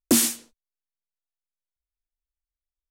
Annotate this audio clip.
Dubstep Snare 4
A lighter dubstep snare that has a nice sized trail to it.
processed, punchy, hop, glitch, hard, heavy, Dubstep, dnb, hip, FL-Studio, skrillex, drum-and-bass, pitched, snare, adriak